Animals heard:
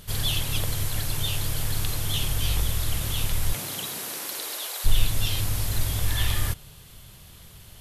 Erckel's Francolin, Hawaii Amakihi